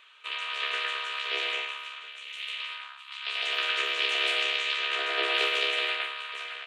RadioAM wah voc ppdelay
Recording of an AM output from AIWA FR-C12 Radio.
Sound postprocessed with PingPongDelay, WahWah and Vocoder using Ableton Live 8.3.
wahwah, pitched, radioAM